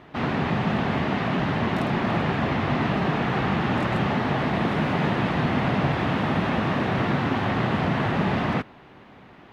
02.05.2017: noise of Niagara Falls (Horseshoe Falls) in Ontario, Canada.